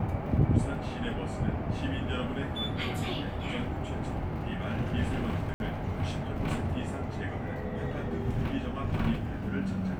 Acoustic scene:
bus